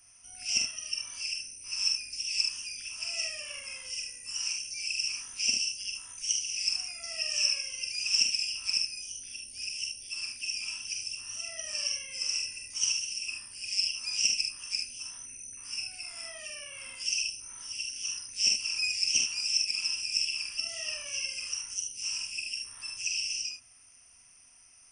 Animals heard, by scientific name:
Dendropsophus minutus, Leptodactylus podicipinus, Physalaemus albonotatus, Scinax fuscovarius